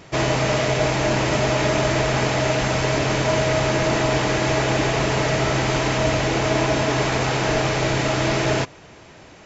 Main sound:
fan